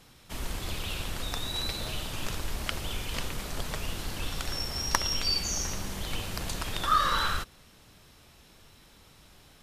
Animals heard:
American Crow, Black-throated Green Warbler, Eastern Wood pewee, Red-eyed Vireo